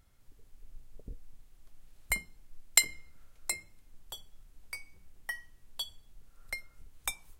Glass bottles clinking at different tones